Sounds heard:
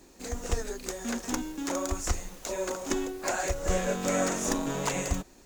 acoustic guitar, human voice, guitar, plucked string instrument, musical instrument, music